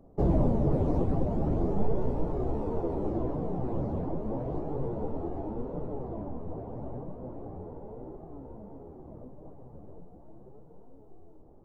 Torpedo launch underwater 2
This launch is a modified version of Torpedo launch underwater, it has some more phaser added to create the sound of the water sounds.
projectile, fire, explosion, torpedo, rocket, launch, missile, blast